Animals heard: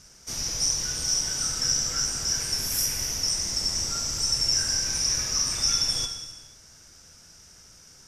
Amazonian Grosbeak, Buff-breasted Wren, Solitary Black Cacique, White-throated Toucan